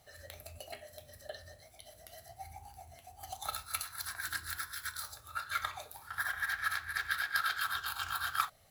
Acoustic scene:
restroom